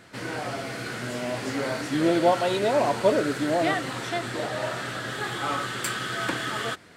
general behind counter
This is a recording of natural sound being the counter at the Folsom St. Coffee Co. in Boulder, Colorado. It includes the room tone, patrons conversing to each other, the baristas taking and preparing orders, and the sounds of university students doing their homework in the background.
shop, coffee, barista, counter